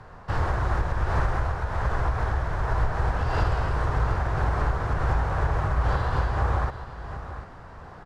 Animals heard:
Gray Catbird